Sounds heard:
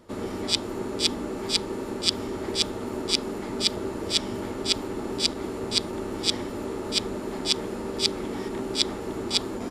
insect, wild animals, animal